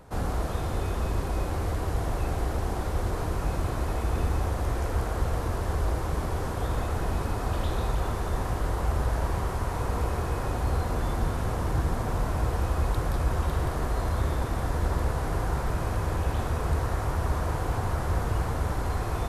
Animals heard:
Black-capped Chickadee, Tufted Titmouse, Wood Thrush